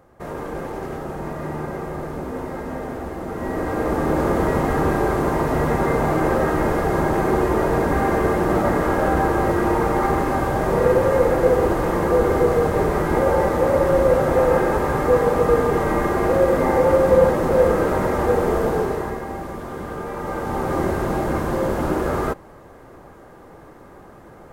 Sunday morning in town in the winter. One can hear birds and some churchbells. iRiver IHP 120 and the Soundman OKM II microphones with the A 3 adapter.
backyard, churchbells, field-recording